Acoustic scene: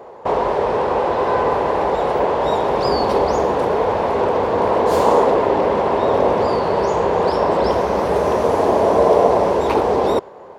park